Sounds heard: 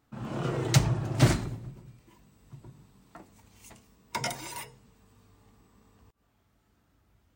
wardrobe drawer open close